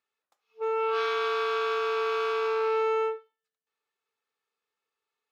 Raw audio of of clarinet multiphonic
bizarre, clarinet, crackednotes, effect, multiphonic, rawaudio, rough, splittone